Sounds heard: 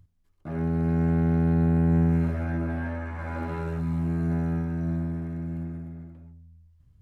bowed string instrument, musical instrument, music